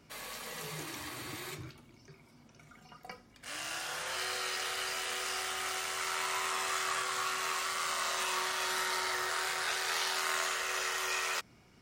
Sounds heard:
running water